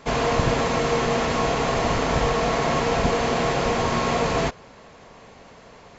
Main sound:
fan